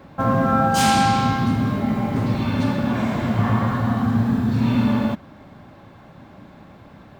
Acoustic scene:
subway station